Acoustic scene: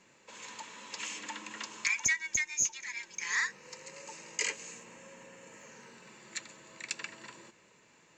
car